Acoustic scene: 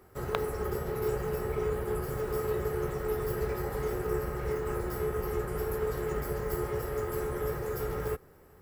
restroom